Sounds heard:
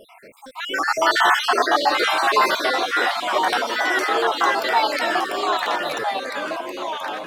crowd, human group actions